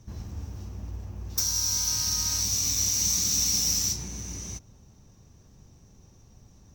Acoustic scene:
bus